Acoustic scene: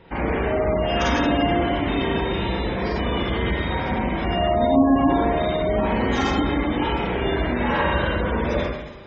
cafe